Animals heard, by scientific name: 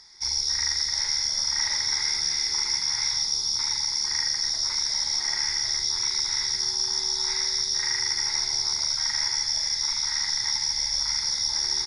Boana albopunctata, Boana lundii